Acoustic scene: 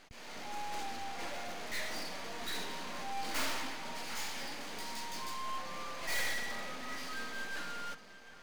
cafe